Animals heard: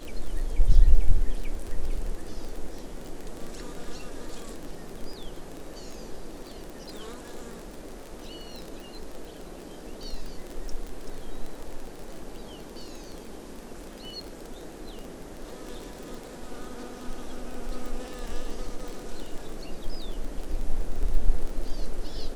Hawaii Amakihi, Northern Cardinal